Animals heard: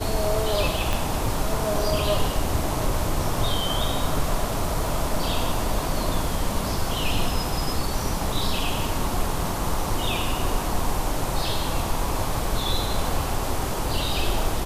Black-throated Green Warbler, Eastern Wood pewee, Red-eyed Vireo